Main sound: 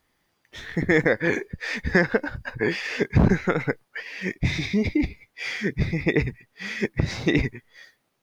laughter